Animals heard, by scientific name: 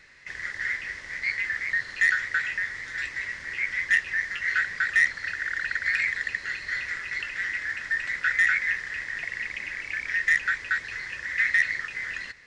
Boana bischoffi, Boana leptolineata, Leptodactylus latrans, Sphaenorhynchus surdus